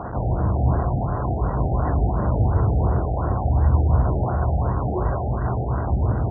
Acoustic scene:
park